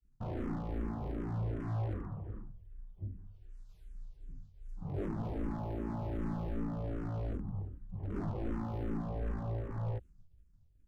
Mi vecino taladrando en su casa. My neighbor drilling in his home.